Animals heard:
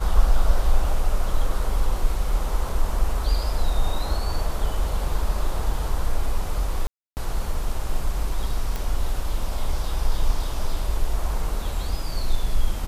Blue-headed Vireo, Eastern Wood pewee, Ovenbird